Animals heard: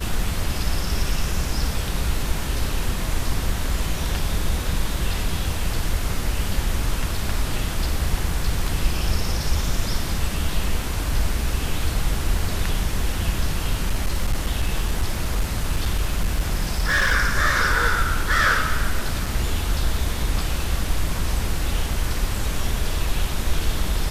American Crow, Northern Parula, Red-eyed Vireo